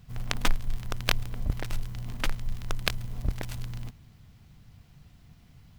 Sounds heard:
crackle